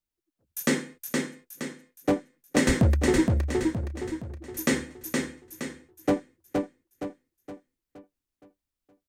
Massive Loop -43
An weird experimental loop with a minimal touch created with Massive within Reaktor from Native Instruments. Mastered with several plugins within Wavelab.
120bpm, drumloop, experimental, loop, minimal